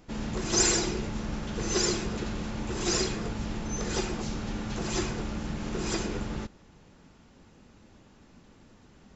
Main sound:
slide rail